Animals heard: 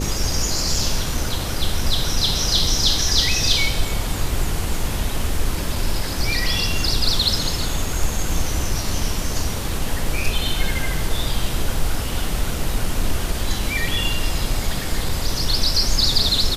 Black-and-white Warbler, Chestnut-sided Warbler, Ovenbird, Red-eyed Vireo, Wood Thrush